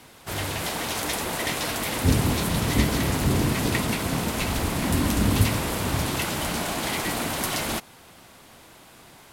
Thunder and rain, thunder far and nearer - ukkossade, ukkonen kauempana ja lahempana
field-recording, ukkonen, thunder, nature, sade, ei-prosessoitu, not-processed, editoitu, edited, rain